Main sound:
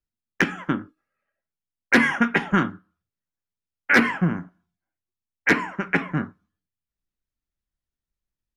cough